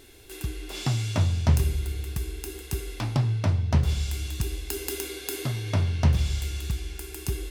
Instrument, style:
drum kit, jazz